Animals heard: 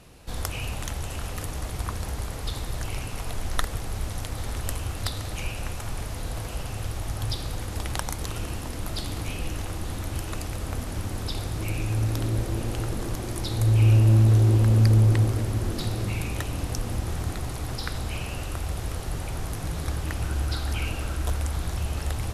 Scarlet Tanager